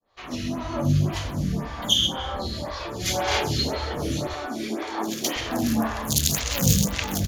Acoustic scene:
cafe